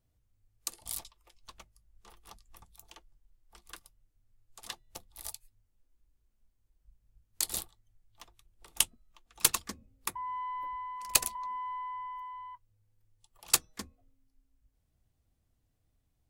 Auto Keys In Out Lock
Car key going in and out of ignition
Auto, Car, Keys, Lock